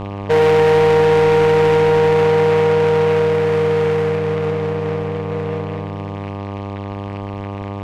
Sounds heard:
wind instrument and woodwind instrument, musical instrument, music